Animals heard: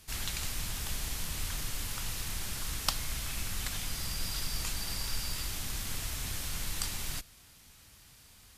Dark-eyed Junco, Swainson's Thrush